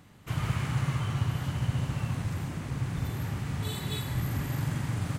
SEA 9 Cambodia, Phnom Penh, TukTuk Ride
Recording of a Tuk Tuk ride through the busy streets of Phnom Penh / Cambodia
Date / Time: 2017, Jan. 05 / 18h33m
cambodia, field-recording, street-noise, phnom-penh, asia, traffic, tuk-tuk